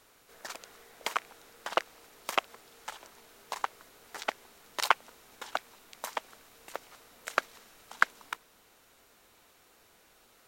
Footsteps walking on the ground